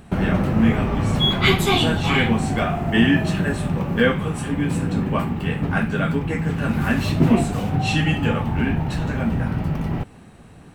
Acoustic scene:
bus